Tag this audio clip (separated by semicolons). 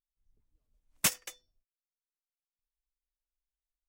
Office; Squeaking